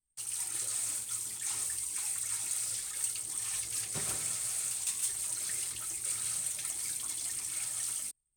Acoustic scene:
kitchen